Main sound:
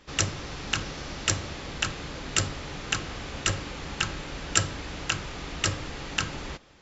valve